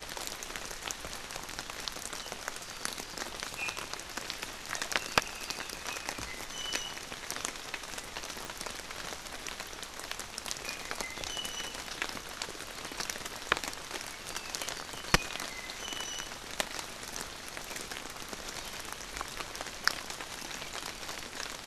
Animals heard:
Apapane, Iiwi